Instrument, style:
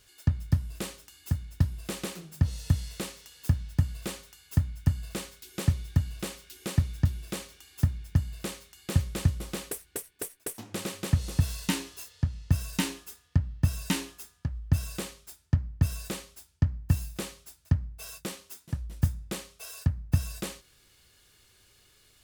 drum kit, jazz